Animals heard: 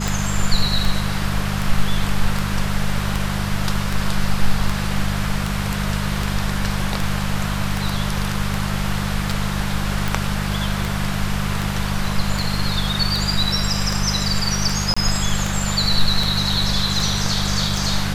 Blue-headed Vireo, Ovenbird, Winter Wren